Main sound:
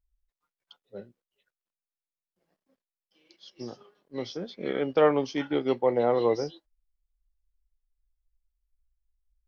cough